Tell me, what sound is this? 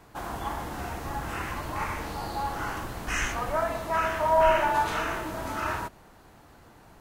Japan Kashiwa Speaker Broadcast in a Rural Town with Birds
In the town of Kashiwa I heard something broadcasted through the public outdoors speaker system.